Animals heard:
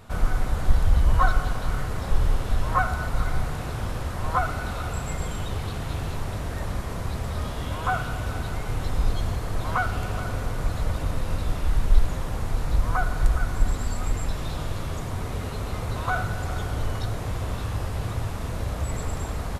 Black-capped Chickadee, Canada Goose, Red-winged Blackbird